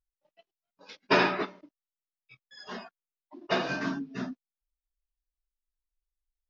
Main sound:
cough